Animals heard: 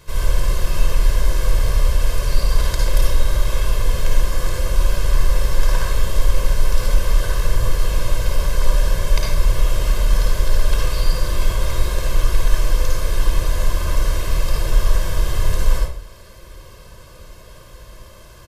Eastern Wood pewee